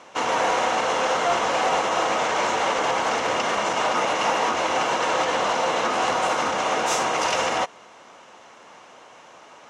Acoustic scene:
subway